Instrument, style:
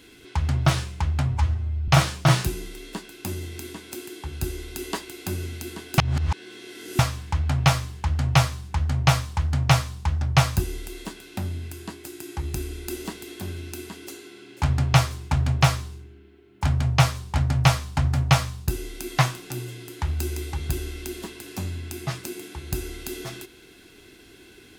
drum kit, latin